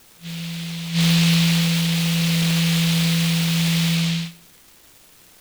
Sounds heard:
wind instrument and woodwind instrument, musical instrument, music